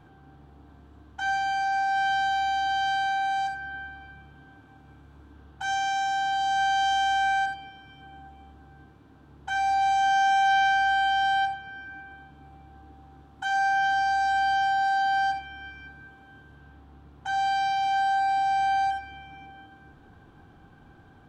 Räjähdys, varoitussireeni / Explosion and a warning siren at a construction site, recorded inside
Räjähdys ja sireeni rakennustyömaalla. Äänitetty sisällä.
Äänitetty / Rec: Zoom H2, internal mic
Paikka/Place: Suomi / Finland / Helsinki
Aika/Date: 25.01.2017
Suomi, Finnish-Broadcasting-Company, Soundfx, Interior, Yle, Warning-siren